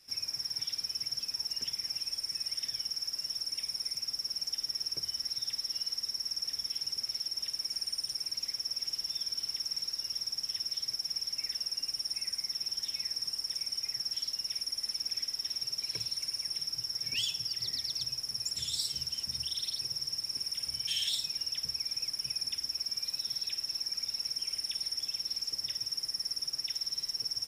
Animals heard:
Gray Wren-Warbler, Meyer's Parrot, Rattling Cisticola